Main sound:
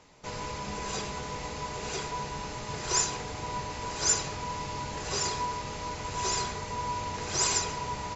slide rail